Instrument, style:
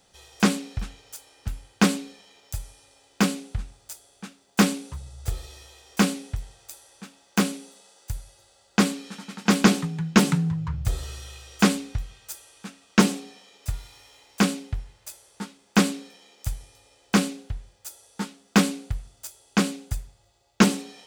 drum kit, rock